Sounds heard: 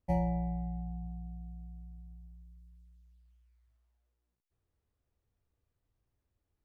thump and thud